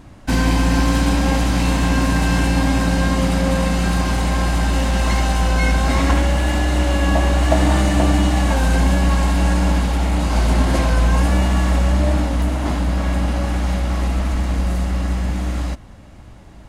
Lumen auraus, traktori, lumitraktori / A small tractor, snowplough, ploughing snow in the street and a yard, shovel rattling, recorded from the third floor
Pientraktorilla aurataan lunta lähiön kadulta ja kerrostalon pihalta. Kauhan kolinaa ja vinkumista välillä. Äänitetty 3. kerroksen ikkunasta.
Paikka/Place: Suomi / Finland / Helsinki, Pikku-Huopalahti
Aika/Date: 04.02.2004
Aura, Aurata, Clear-the-snow, Field-Recording, Finland, Finnish-Broadcasting-Company, Hanki, Kolista, Lumi, Pientraktori, Plough, Snow, Soundfx, Suomi, Talvi, Tehosteet, Winter, Yle, Yleisradio